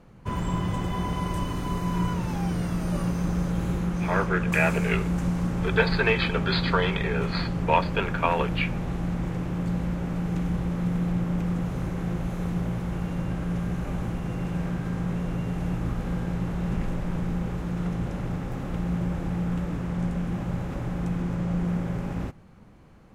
Exterior recording of a T train stopping at Harvard Ave. and then departing. Much Squeakier than the other recordings in this group.Recorded using 2 omni's spaced 1 foot apart.
stereo, squeaky, mbta, subway, boston, t, field-recording, train